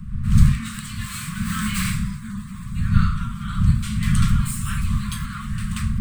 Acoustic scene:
restaurant